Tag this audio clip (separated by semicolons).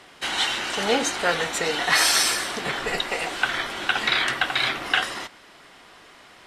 christmas; cooking; domestic-sounds; field-recording; kitchen; noise